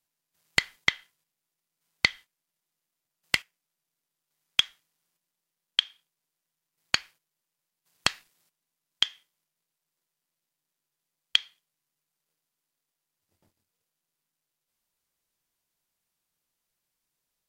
Various knock with 2 pieces of wood. Suitable for minimal percussion. One knock needs to be isolated.
dry, minimal, percussion, wood